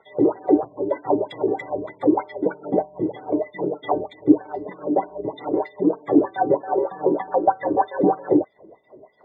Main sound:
drums